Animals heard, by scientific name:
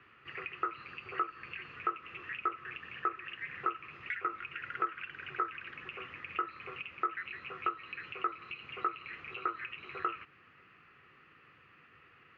Boana bischoffi, Boana faber, Boana leptolineata, Elachistocleis bicolor, Sphaenorhynchus surdus